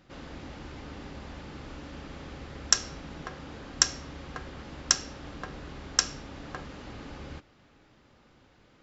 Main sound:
valve